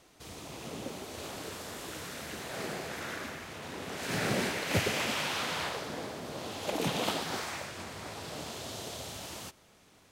Ocean waves on small pebbles
Recorded near Saint Guirec (France) with a Sony PCM D-100.
beach, ocean, seaside, water, waves